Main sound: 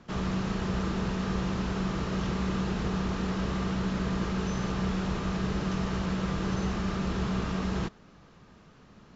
pump